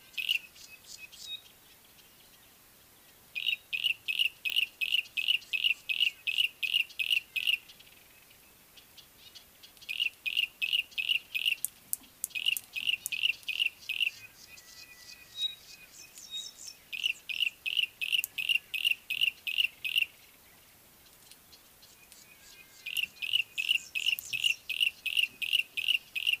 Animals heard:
Pale Prinia, Pygmy Batis, Yellow-breasted Apalis